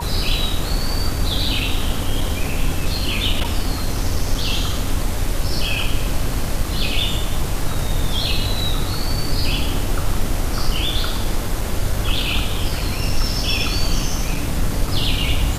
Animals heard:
American Robin, Black-throated Blue Warbler, Black-throated Green Warbler, Red-eyed Vireo